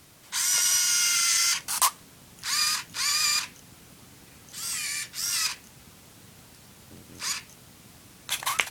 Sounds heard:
camera, mechanisms